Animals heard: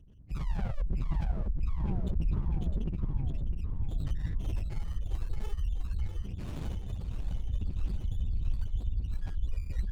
Hermit Thrush, Ovenbird, Red-eyed Vireo